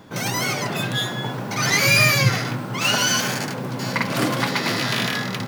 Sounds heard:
boat and water vehicle, vehicle